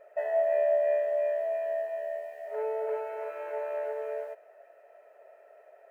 Hymn Of Heaven
A short radiant soundscape. Can be used in any project. Enjoy :)